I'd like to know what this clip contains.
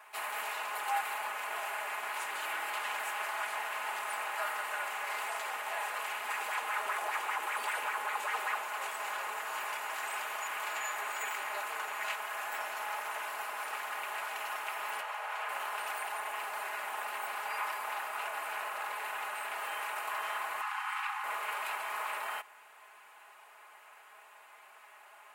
wide winter street with some children and garbage truck
Wide street at winter evening. Snow footsteps, children, crowd walking and talking russian. Garbage truck arriving at the background.
Recorded with pair of DPA4060 and Tascam DR-100 MKII in pseudo-binaural array